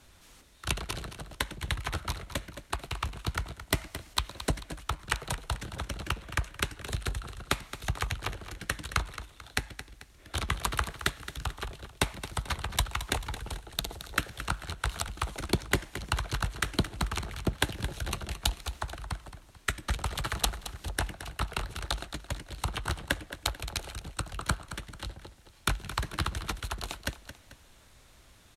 Keyboard Typing
Sounds of typing on a keyboard
laptop, office, typing, computer, PC, MacBook, keystroke, keyboard, keyboard-typing